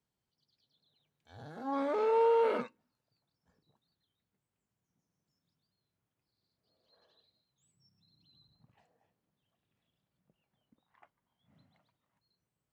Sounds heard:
livestock and farm animals and working animals, animal